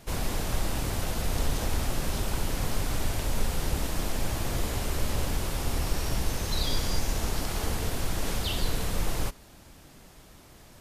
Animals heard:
Black-throated Green Warbler, Blue-headed Vireo